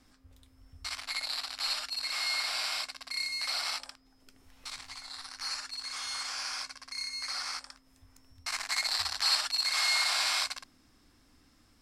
My old GameBoy Advance has started freezing sometimes, resulting in a looped glitchy noise. I recorded it at various positions ans distances around my microphone. Perhaps it'll be useful for you!